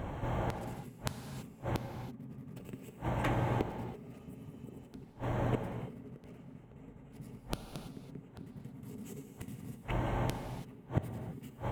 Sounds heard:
writing, domestic sounds and home sounds